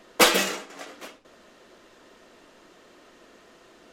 aluminum cans rattled in a metal pot
cans, aluminum